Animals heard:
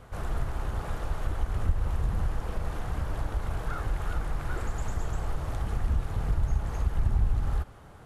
American Crow, Black-capped Chickadee